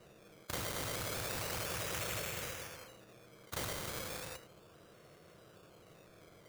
Punchy Laser Fire
A loud, punchy laserfire sound effect.
Created using a generic toy laser gun and heavy pitch moulization in Audacity.
Laserfire, Lasergun, Lazer, SciFi, Sound, hi-tech